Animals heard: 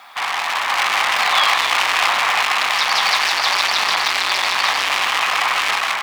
Red-winged Blackbird, Swamp Sparrow